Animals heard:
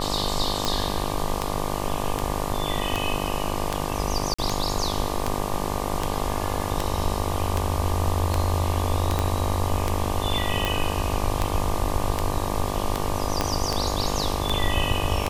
Chestnut-sided Warbler, Eastern Wood pewee, Ovenbird, Wood Thrush